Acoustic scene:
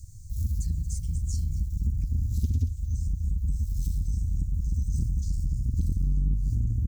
car